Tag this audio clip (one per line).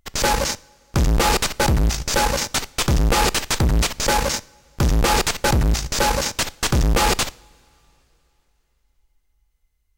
Chiptune
Electronic
Beats
Drum